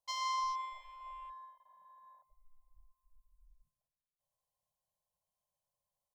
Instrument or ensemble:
harpsichord